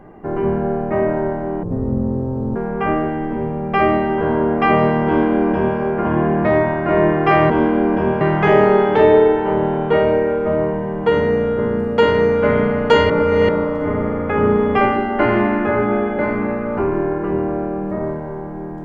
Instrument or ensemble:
solo piano